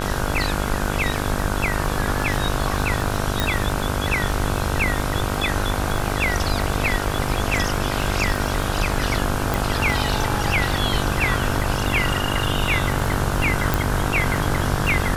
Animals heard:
Brubru, Nubian Woodpecker, Red-and-yellow Barbet